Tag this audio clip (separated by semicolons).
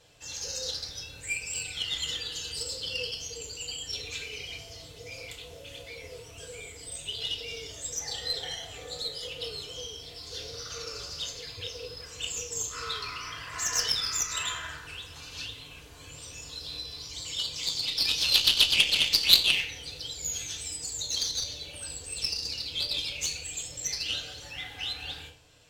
crows; field-recording; birdsong; pigeons; morning; farm; roosters; sunrise; woodpeaker; coutryside; birds; nature